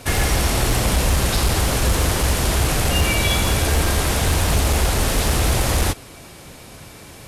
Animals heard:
Wood Thrush